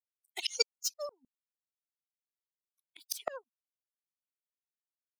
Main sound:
sneeze